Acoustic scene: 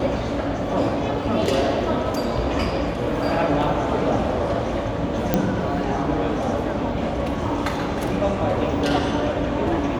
crowded indoor